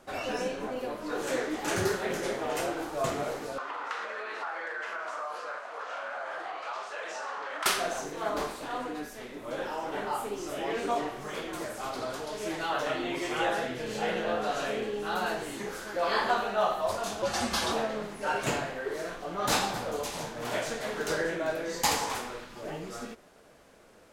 crowd int high school hallway tight light active seniors and some close lockers2